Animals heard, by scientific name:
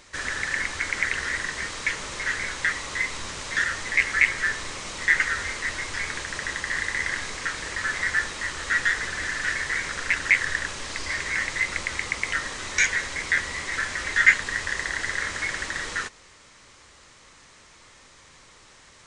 Boana bischoffi